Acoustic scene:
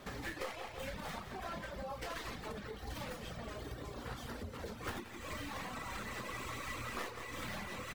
cafe